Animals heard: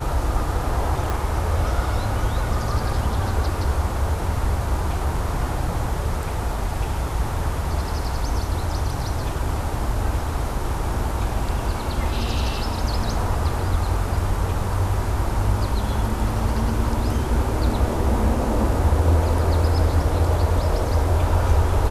American Goldfinch, Red-winged Blackbird